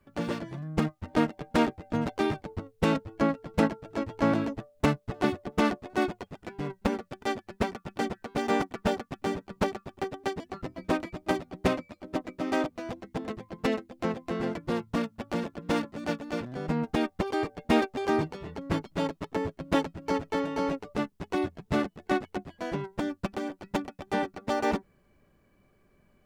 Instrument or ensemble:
acoustic guitar